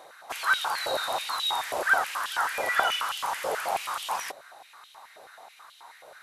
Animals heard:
American Crow, Eastern Kingbird, Red-winged Blackbird, Wood Thrush